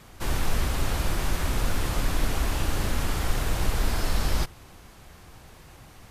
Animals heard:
Black-throated Green Warbler